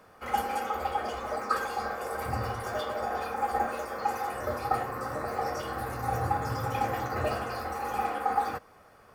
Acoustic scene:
restroom